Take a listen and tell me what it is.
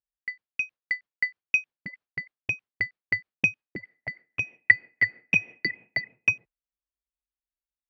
RACCA Guillaume 2019 2020 tick
This song has been created from generating rythmth track in Audacity. I set the tempo at 190bpm, 3 beats ber par for 10 bars. I took the long drip for the beat sound. Then i duplicated the track once and used the time shift tool for moving my second track. I used the wahwah effect on both and I duplicated one last time the second track. I added reverb on the third track and moving again with the time shift tool. It gets delay between each track.
drip, fast, water, drop, crystal, reverberation